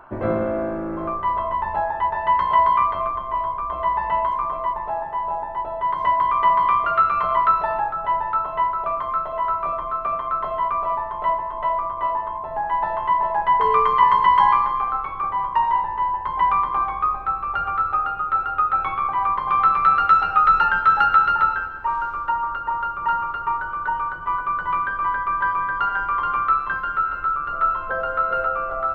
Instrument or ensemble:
solo piano